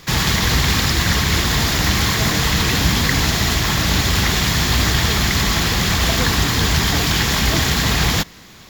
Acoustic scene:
park